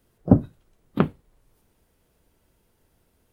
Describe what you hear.
Footsteps Wood 02
Walking on wood